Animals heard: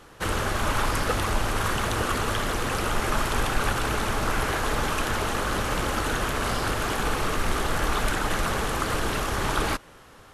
American Woodcock